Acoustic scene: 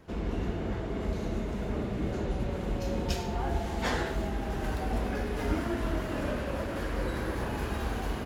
subway station